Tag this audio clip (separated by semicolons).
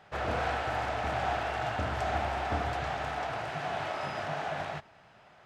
football; ftbol; goal; gol; play